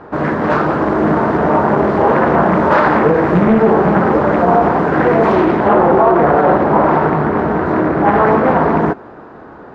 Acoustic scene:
restaurant